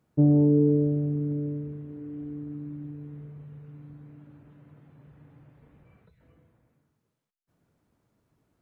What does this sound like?
single string plucked medium-loud with finger, allowed to decay. this is string 9 of 23, pitch D3 (147 Hz).